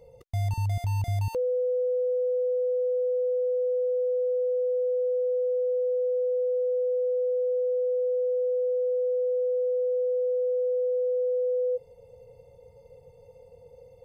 Heart Rate - Normal, Increased Rate, Cardiac Arrest, Flatline
YOU MAY USE THIS IN A PROJECT FOR FREE, WITHOUT CREDITS
This sound will offer a realistic sound of a heart beeping on a hospital monitor.
THIS WAS MADE IN -AUDACITY-
cardiac, tone, arrest, alarm, clear, effect, attack, electronic, monitor, emergency, flatline, electric, fx, noise, increased, medical, heart, audacity, rate, hearbeat, dead, beep, hospital, heartrate, digital, normal